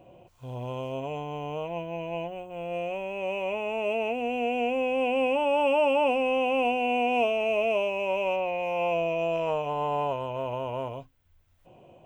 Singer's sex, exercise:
male, scales